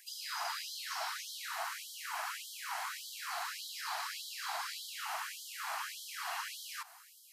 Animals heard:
Black-throated Green Warbler, Ovenbird